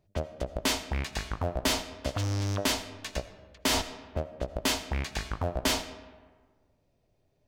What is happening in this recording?
Massive Loop -47
An weird experimental electro loop with a minimal and melodic touch created with Massive within Reaktor from Native Instruments. Mastered with several plugins within Wavelab.
minimal, loop, drumloop